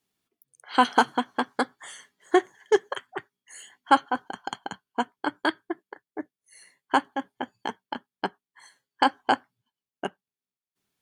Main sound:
laughter